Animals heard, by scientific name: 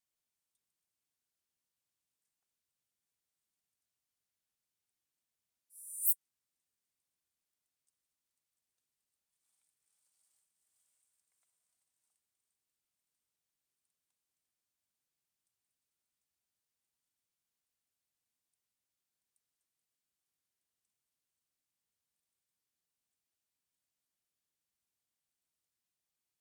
Poecilimon hoelzeli